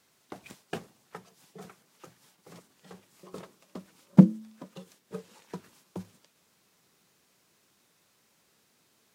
someone climbing a wood ladder up to a loft